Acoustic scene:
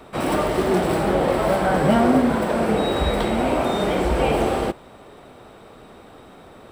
subway station